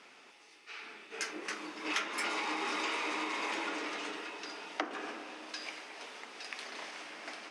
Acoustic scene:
elevator